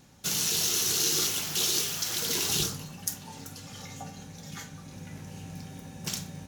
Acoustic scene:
restroom